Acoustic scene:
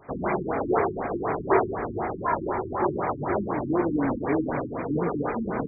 subway station